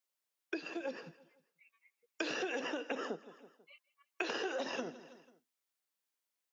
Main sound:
cough